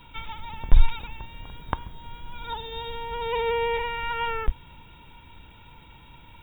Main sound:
mosquito